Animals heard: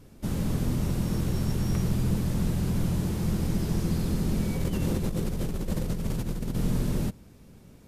Black-throated Green Warbler, Dark-eyed Junco, Hermit Thrush